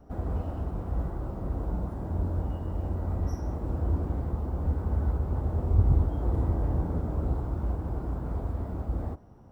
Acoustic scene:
residential area